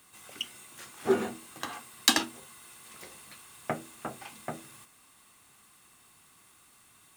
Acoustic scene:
kitchen